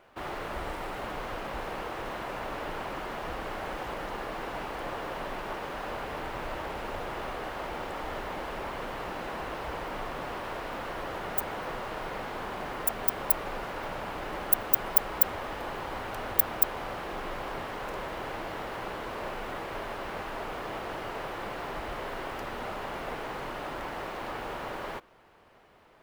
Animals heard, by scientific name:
Barbitistes serricauda